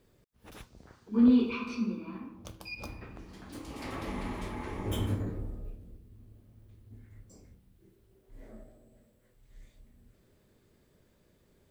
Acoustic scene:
elevator